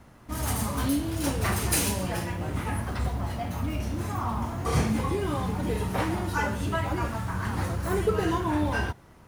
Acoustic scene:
restaurant